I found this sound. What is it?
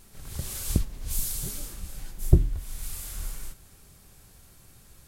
the sound of an arm sliding across a table